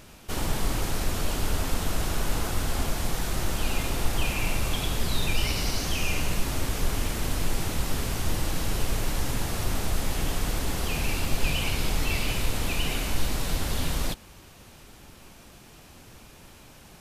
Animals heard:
American Robin, Black-throated Blue Warbler, Ovenbird